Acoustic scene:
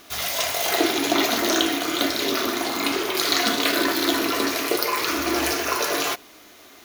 restroom